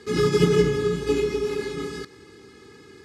Square wave rising from A to slightly sharp with some modulation thrown in rendered in Cooldedit 96. Processed with various transforms including, distortions, delays, reverbs, reverses, flangers, envelope filters, etc.
synthesis, synthetic, synth, wave, digital, square, synthesizer